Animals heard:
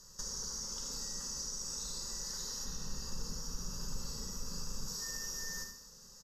Cinnamon-throated Woodcreeper, Hauxwell's Thrush